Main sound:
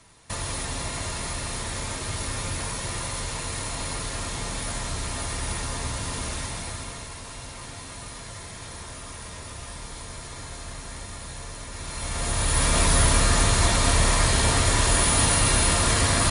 ship or boat